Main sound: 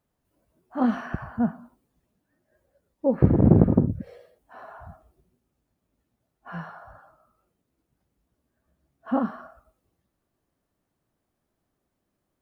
sigh